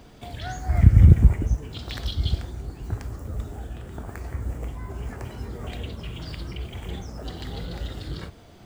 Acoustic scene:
park